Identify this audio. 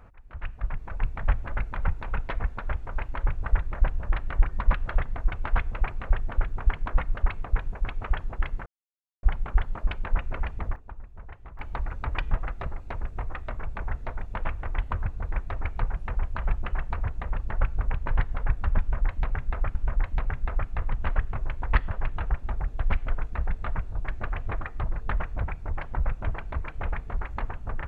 Shaking of plastic sheet film. Recorded using mono microphone and ensemble. No post processing